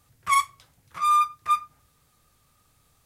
the sounds on this pack are different versions of the braking of my old bike. rubber over steel.
bike, rubber, brakes, field-recording